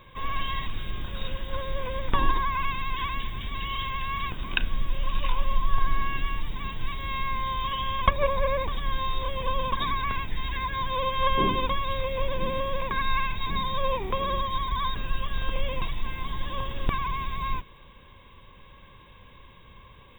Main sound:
mosquito